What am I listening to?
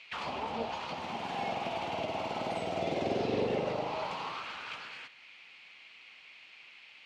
auto horn honk angry driver pass doppler India
angry, auto, doppler, driver, honk, horn, India, pass